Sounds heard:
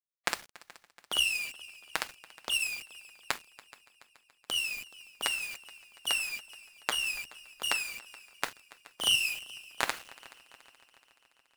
fireworks, explosion